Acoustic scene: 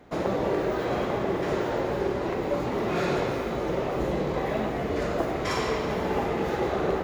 restaurant